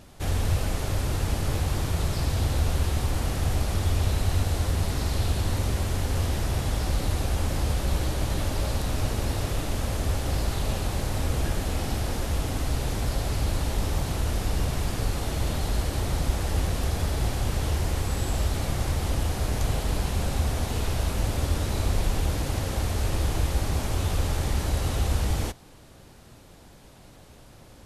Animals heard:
American Goldfinch, Eastern Wood-Pewee